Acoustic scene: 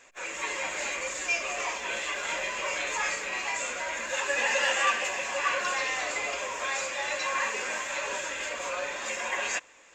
crowded indoor